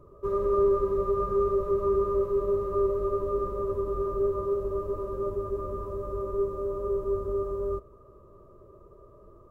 ambience 01 black
Sound 1/4, the lowest note - thus black, of my epic ambience pack.
Created in Audacity by recording 4 strings of a violine, slowing down tempo, boosting bass frequencies with an equalizer and finally paulstretch. Silence has been truncated and endings are faded.
ambiance, ambience, ambient, atmos, atmosphere, deaf, dramatic, drone, numb, soundscape, space, speechless, suspense, tension, thrill